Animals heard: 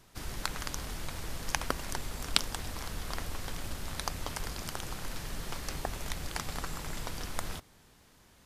Golden-crowned Kinglet